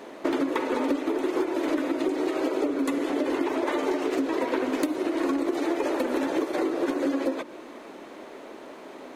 A creepy violin sound, loopable.